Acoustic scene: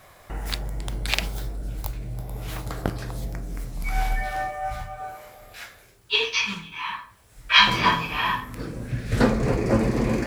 elevator